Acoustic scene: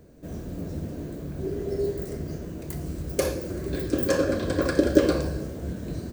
elevator